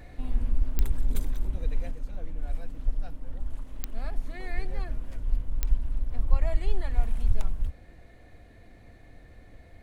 sailing-raising
Raising the sail before going out sailing.
raising-flag, sailing, water-ambience